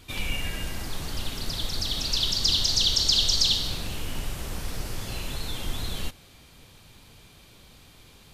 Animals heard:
Ovenbird, Red-eyed Vireo, Veery, Wood Thrush